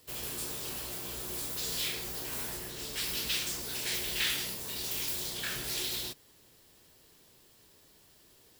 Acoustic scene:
restroom